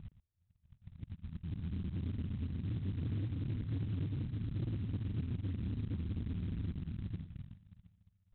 Bassy rumble, sounds almost like the earth moving or a distant explosion.
ambient, dirge, soundscape, dark, pad